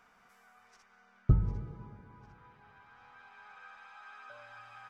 run of the mill Suspense/Horror background music. Have fun with it!Made using FL Studio 11 using samples from MusicRadar's 1000 Sample Pack and internal synths/mixing plugins.
ambience, atmosphere, background, cinematic, horror, movie, music, suspense